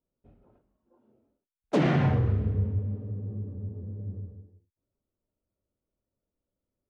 Wild Impact
audio, boom, design, game, hit, impact, magic, rpg, thud